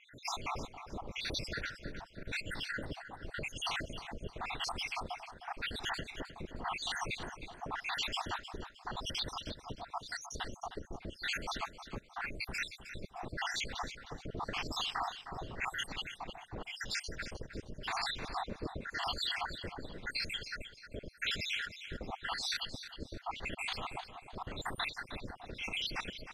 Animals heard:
Ovenbird, Scarlet Tanager